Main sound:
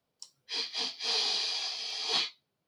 sniff